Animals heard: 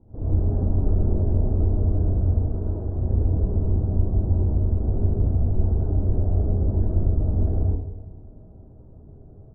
Blue-headed Vireo, Hermit Thrush